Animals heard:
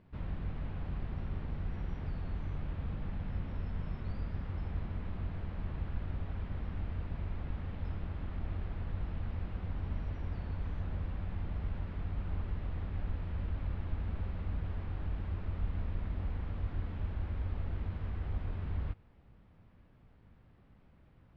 Black-throated Green Warbler, Red Squirrel